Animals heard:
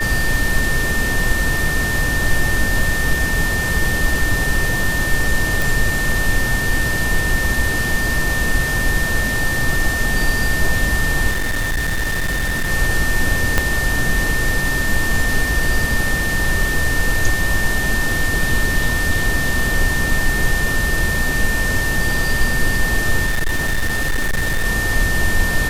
Black-throated Green Warbler